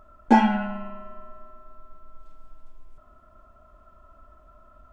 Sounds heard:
gong, percussion, musical instrument, music